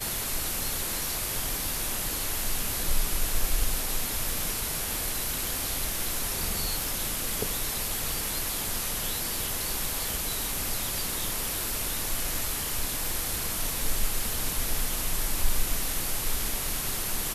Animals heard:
Eurasian Skylark